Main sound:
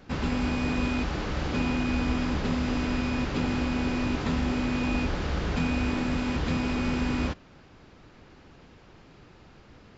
slide rail